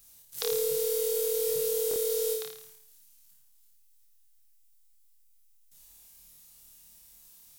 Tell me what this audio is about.
phone-ring
Ringing sound from an iPhone speaker while a call is being made. One ring.